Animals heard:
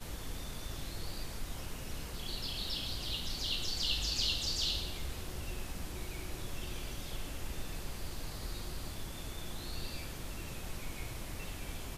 American Robin, Black-throated Blue Warbler, Ovenbird, Veery